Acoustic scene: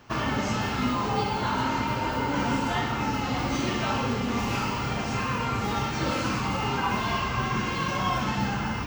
crowded indoor